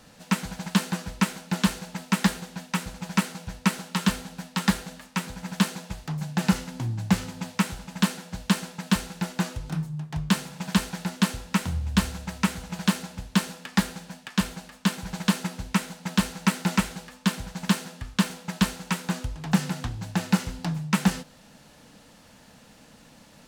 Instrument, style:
drum kit, neworleans